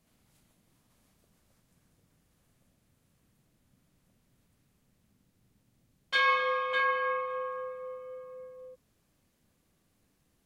More Bells
Some bells - first played one by one, then some clusters. The bells were part of an art installation from Yougoslavian artist Stipo Pranyko, who was having a retrospective at TEA, in Santa Cruz de Tenerife. This was recorded in the big halls of the museum, that's why there's so much reverb.
Recorded with a Zomm H4 N.